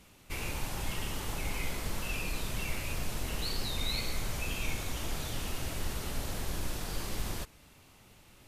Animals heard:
American Robin, Eastern Wood pewee